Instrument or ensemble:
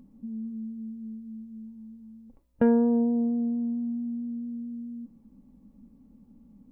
electric guitar